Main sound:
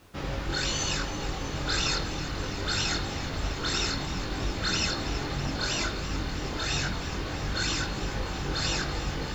slide rail